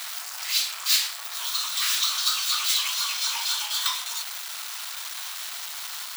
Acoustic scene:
restroom